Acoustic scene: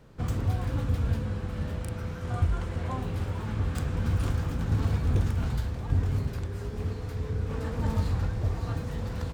bus